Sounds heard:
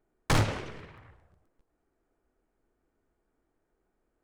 gunshot and gunfire, explosion